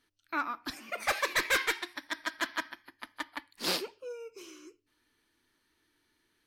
witchy laugh 1
A witchy laugh.